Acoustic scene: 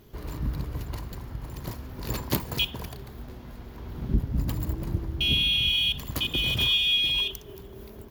street